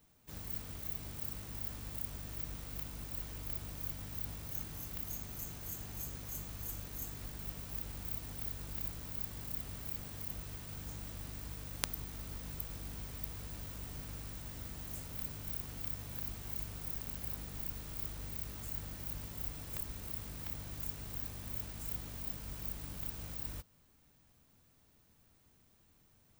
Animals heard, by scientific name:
Modestana ebneri